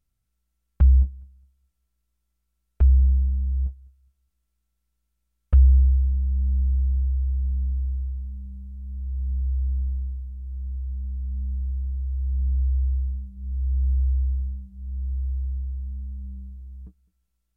Low analog tones , three durations , blip and drone